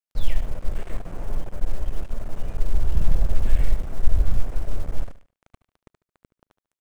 this is a live mic recording in the backyard of my house
ambient, birds, mic, nature, recording